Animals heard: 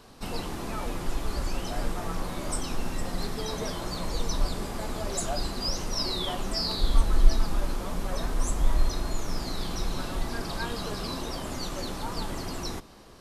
Rufous-collared Sparrow